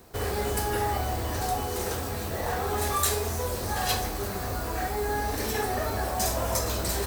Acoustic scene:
cafe